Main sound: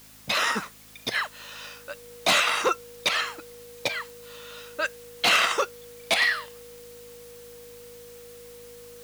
cough